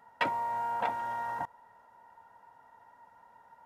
The sound of a servo-motor.